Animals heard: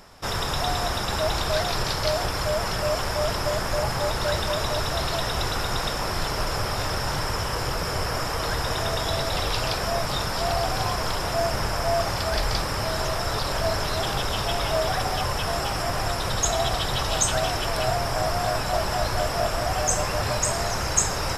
African Bare-eyed Thrush, Emerald-spotted Wood-Dove, Yellow Bishop